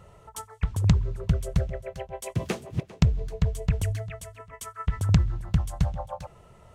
Created with a miniKorg and Reason for the Dutch Holly song Outlaw (Makin' the Scene)